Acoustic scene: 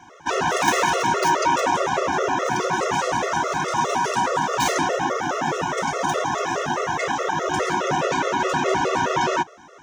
subway station